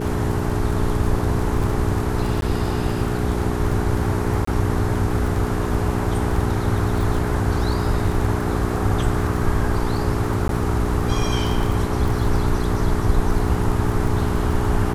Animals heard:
American Goldfinch, Blue Jay, unidentified bird